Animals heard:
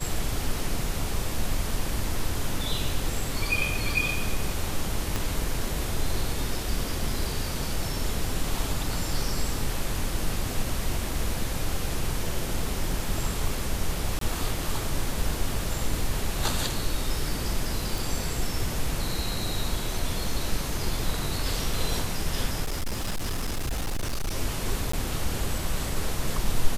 Blue Jay, Blue-headed Vireo, Winter Wren